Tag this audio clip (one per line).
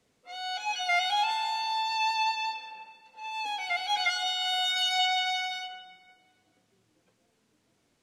Baroque
Improvising
Ornamentation
Phrasing
Scales
Trills
Violin